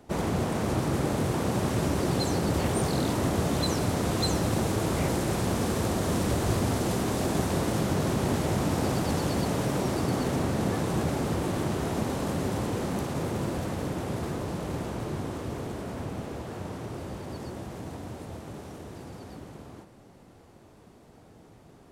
windy birch forest with birds
wind with birds in a birch forest
Mass of wind and details on the young leaves of birch threes.
Some birds through the wind.
recorded in Birkenau, Poland, spring 2007
recorded with Shoeps AB ortf
recorded on Sounddevice 744T
Listen also to» "Wind in birches"
birch, birds, field-recording, forest, leaves, nature, Poland, spring, trees, wind